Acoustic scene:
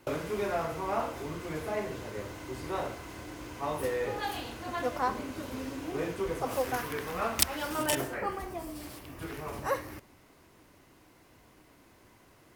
crowded indoor